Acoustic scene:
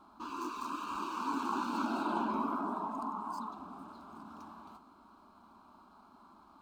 street